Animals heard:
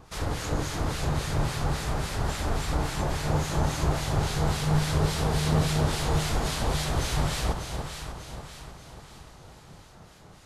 Black-capped Chickadee